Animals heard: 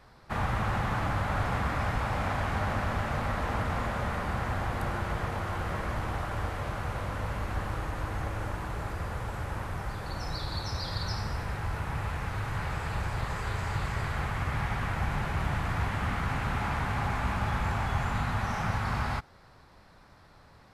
Common Yellowthroat, Ovenbird, Song Sparrow